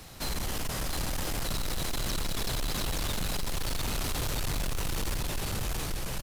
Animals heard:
Blue-headed Vireo, Northern Waterthrush, Winter Wren